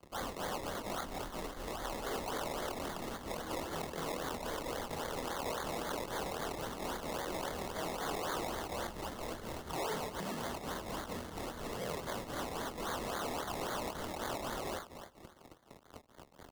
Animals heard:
Chestnut-sided Warbler